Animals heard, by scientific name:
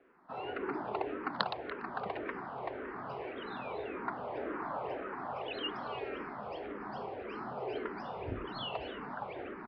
Yoyetta celis